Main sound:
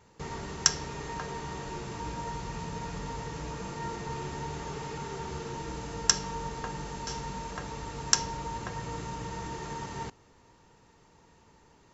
valve